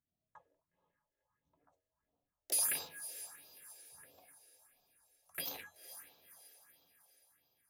Individually putting a fork, spoon and knife onto the counter. Can you hear when they switch?